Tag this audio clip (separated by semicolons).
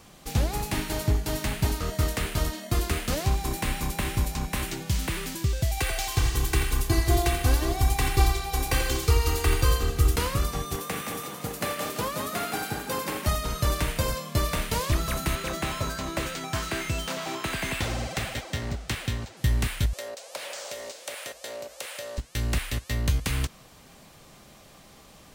snakegame; music; game; computer